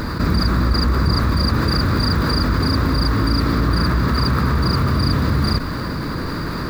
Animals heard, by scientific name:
Gryllus bimaculatus